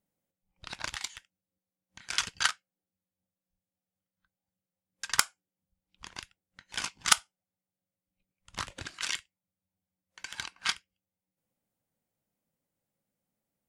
Gun Reloads
Sound of a firearm reloading and being cocked back, made with an adjustable metal pliers.
Equipment used: Audio-Technica ATR2100-USB
Software used: Audacity 2.0.5
Cocking, Firearm, Gun, Loading, Reload, Rifle, Shells, Shotgun, Weapon